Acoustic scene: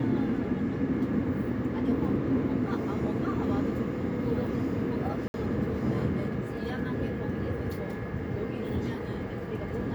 subway